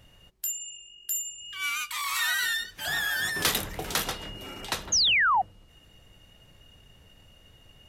BAIXERAS Benjamin 2020 2021 BikeAccident
Using a bicycle horn and a compressed air inflator, I wanted to recreate the sound of two bicycles braking and crashing into each other. I used a synthetic sound to make the bikes collide with each other.
accident, bicycle, bike, braking, horn, rider, shock